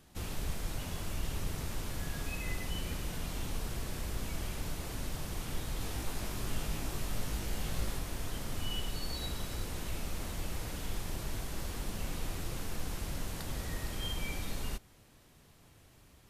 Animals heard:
Hermit Thrush